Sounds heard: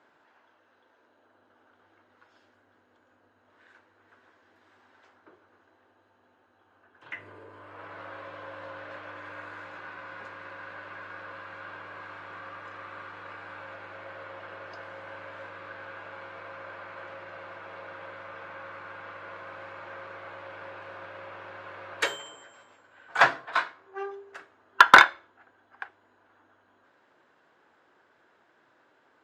cutlery dishes, microwave